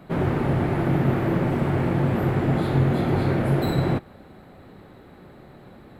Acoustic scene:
elevator